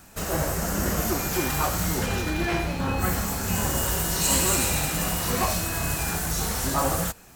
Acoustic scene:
cafe